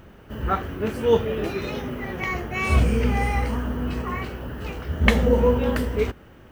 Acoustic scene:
park